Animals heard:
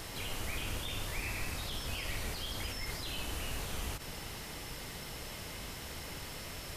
Black-headed Grosbeak